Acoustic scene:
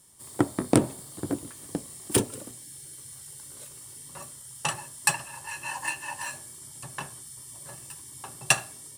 kitchen